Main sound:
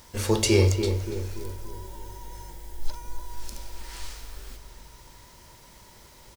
mosquito